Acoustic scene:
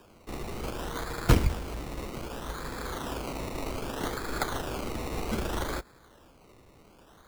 residential area